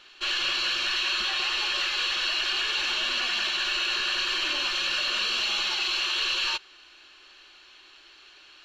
QFZ China Village Percussion
Recorded in the ancient village of Qing Feng Zhai, People's Republic of China.
ambience, Asia, bang, chao, China, Chinese, clang, clanging, culture, cymbal, cymbals, Feng-Shui, field-recording, metal, opera, percussion, performance, tiger, traditional, village, wind, Wuyi, Zhejiang